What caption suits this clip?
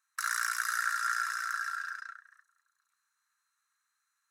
vibraslap small01
Small vibraslap single hit.